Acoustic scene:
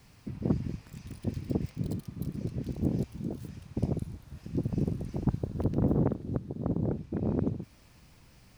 park